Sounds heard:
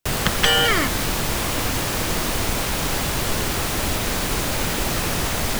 electric guitar, guitar, plucked string instrument, musical instrument, music